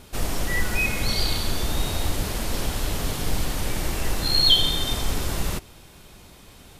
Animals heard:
Eastern Wood pewee, Wood Thrush